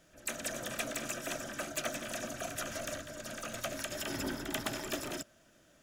Slinky Foley
Playing with a slinky.
Slinky Sound Recording Setup
Recorded with a Zoom H2. Edited with Audacity.
Plaintext:
HTML:
richard-james, foley, zoom-h2, spring, toy, helical, metallic